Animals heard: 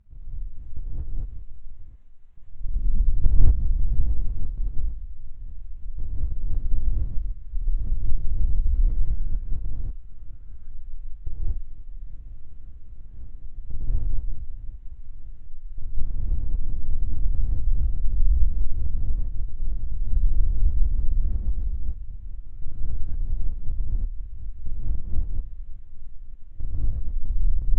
Band-rumped Storm-Petrel